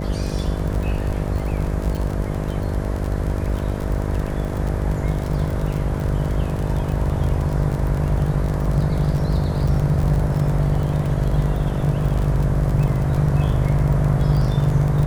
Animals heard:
Common Yellowthroat, Gray Catbird, Veery